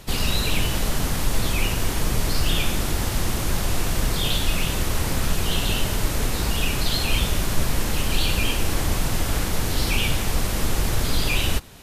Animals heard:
Red-eyed Vireo